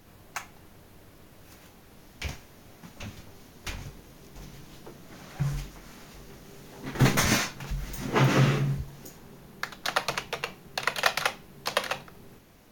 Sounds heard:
footsteps, keyboard typing, light switch